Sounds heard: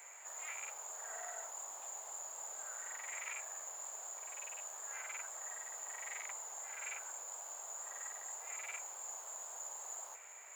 frog, wild animals, animal